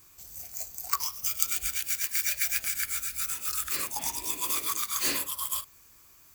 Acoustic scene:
restroom